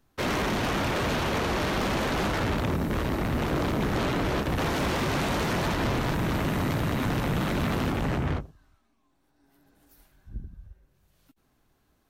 This is the record of a hand dryer in a bathroom switched on.